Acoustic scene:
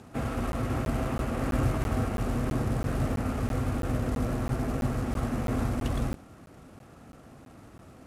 car